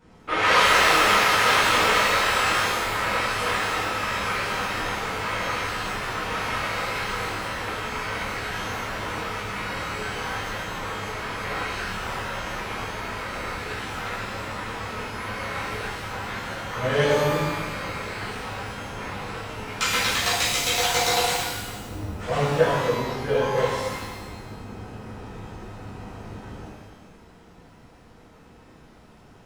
Evian casino croupier makes roulette roll "34 rouge, pair et passe". Recorded at Evian Casino at morning when the roulette salon was closed to public . mono schoeps